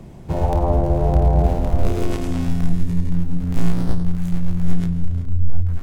Bakteria Menace 3
Space bakteria has finally arrived to menace and threaten your neighborhood, relatives, and pets.
sounddesign, digital, static, sci-fi, electronic, noise, electric, distorted, drone, future, processed, abstract, dark, sfx, glitchy, sound-effect, panning, pulsing, sound-design